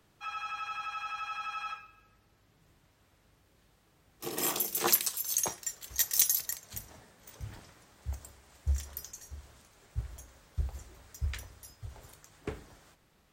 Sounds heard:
bell ringing, footsteps, keychain, phone ringing